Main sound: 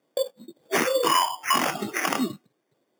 sniff